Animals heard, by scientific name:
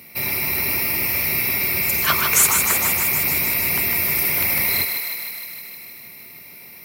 Neoconocephalus retusus